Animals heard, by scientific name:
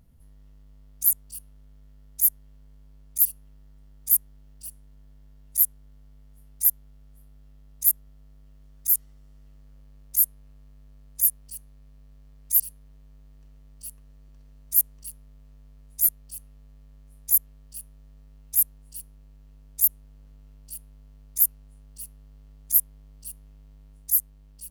Eupholidoptera uvarovi